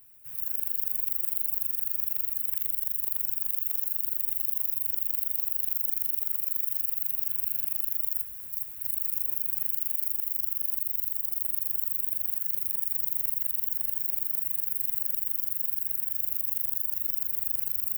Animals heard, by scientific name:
Bicolorana bicolor